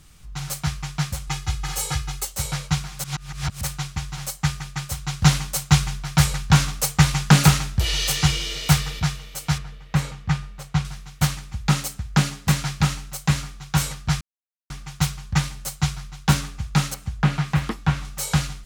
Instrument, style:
drum kit, latin